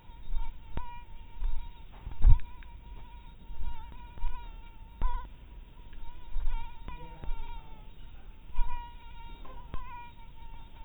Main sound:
mosquito